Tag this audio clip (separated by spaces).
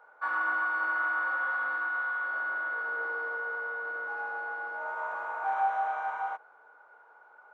soundscape sinister cinematic scoring atmosphere ambient contemporary abstract space soundesign theatre dark scape drone pad synth ambience suspance tense synthesizer outtake sweep experiment